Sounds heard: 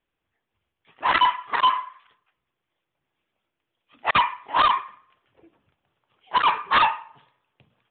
dog, domestic animals and pets, animal